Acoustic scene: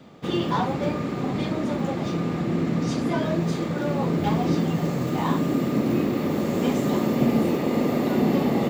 subway